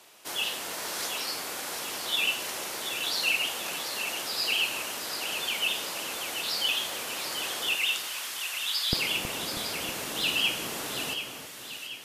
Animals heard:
Red-eyed Vireo